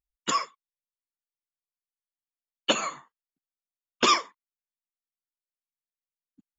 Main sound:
cough